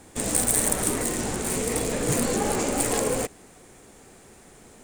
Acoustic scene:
crowded indoor